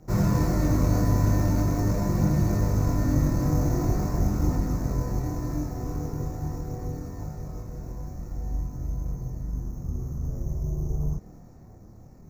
ambient sounds 002
It's been a while since I uploaded, let alone made something... enjoy the free creepiness.
Fully made with a 7-string electric guitar, a Line 6 Pod x3, lots of sampling and VST effects
film, creepy, lovecraftian, scary, suspense, dark, ambient, filter, fear, background, spooky, illbient, game, guitareffects, guitar, ambience, fx, terrifying, terror, soundesign, unearthly, texture, soundtrack, monstrous, movie, horror, alien, effect, drone